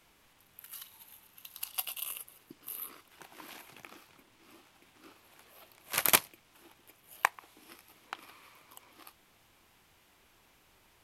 Opening a bag of potato chips and eating them